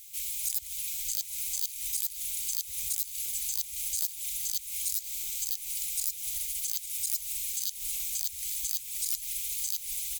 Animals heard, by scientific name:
Tessellana tessellata